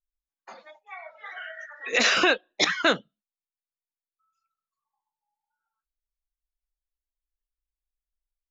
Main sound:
cough